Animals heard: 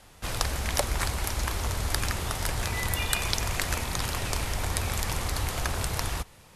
Wood Thrush